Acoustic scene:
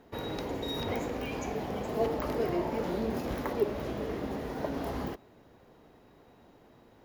subway station